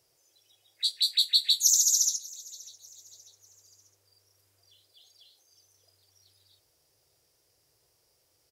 Wild sound of a chickadee with other birds and crickets in the background.
crickets, bird, field-recording, birds